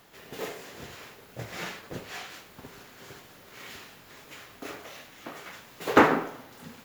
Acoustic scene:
restroom